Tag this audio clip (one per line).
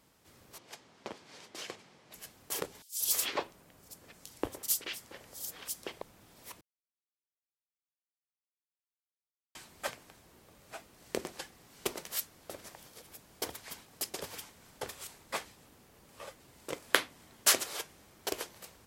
footstep
step
footsteps
walking
walk
steps